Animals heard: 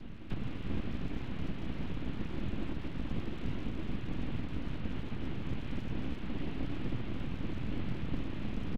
Golden-crowned Kinglet